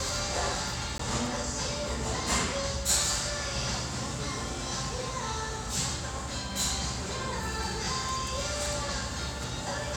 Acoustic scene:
restaurant